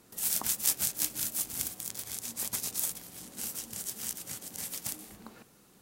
20060614.cheek.scratching.02
sound made scratching my (hairy) cheeks. Sennheiser ME66 >Shure FP24 > iRiver H120 (rockbox) / rascándome mi peluda cara
body, hair, scratching, unprocessed